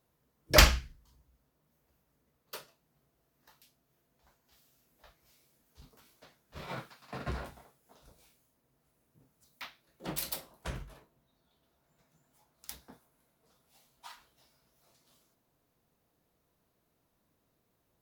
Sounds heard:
door open close, footsteps, light switch, window open close